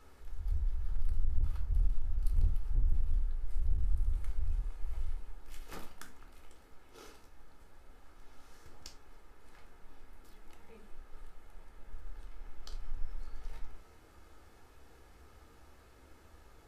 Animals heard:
Black-throated Green Warbler